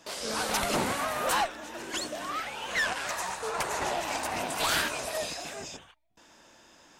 Zombie Horde
=USE FOR ANYTHING=
Zombie noises, made by recording myself making several zombie noises, and combining them.
=MADE IN AUDACITY=